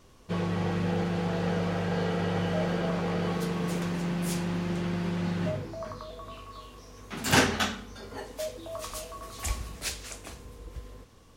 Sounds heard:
cutlery dishes, footsteps, microwave, phone ringing